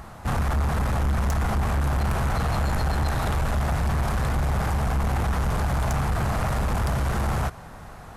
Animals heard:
Song Sparrow